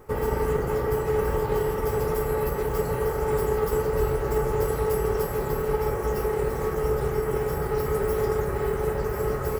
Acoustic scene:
restroom